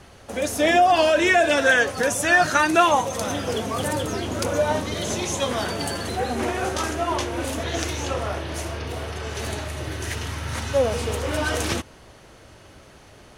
This sound recorded by me in Rasht Central Bazaar, some of the sellers from this bazaar really have great talent in singing :)